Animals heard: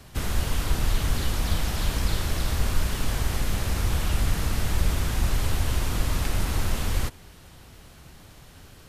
Ovenbird, Red-eyed Vireo